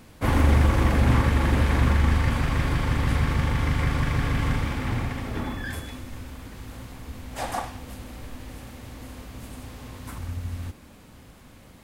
110803-load in hadsund
03.08.2011: fourth day of the research project about truck drivers culture. Hadsund in Denmark. A farm courtyard. Sound of loading truck with blackcurrant.
denmark, field, field-recording, forklift, hadsund, load, loading, noise, tractor, truck